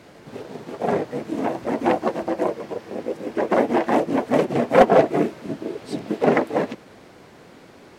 waxing surfboard
Waxing a surfboard